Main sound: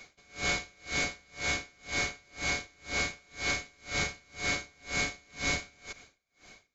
pump